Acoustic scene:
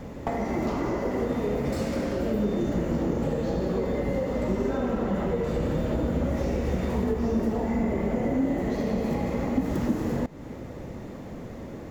subway station